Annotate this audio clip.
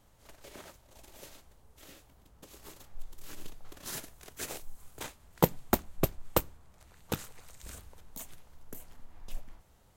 Shoes cleaning
cleaning, walking